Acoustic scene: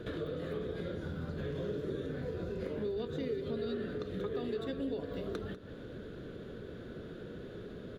crowded indoor